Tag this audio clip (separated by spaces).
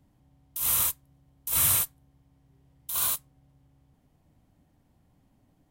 aerosol air bathroom can compressed deodorant gas pressure spray